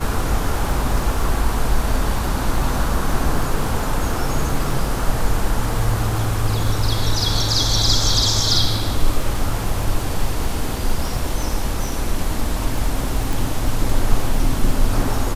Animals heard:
Ovenbird, Red Squirrel